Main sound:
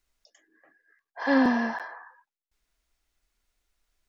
sigh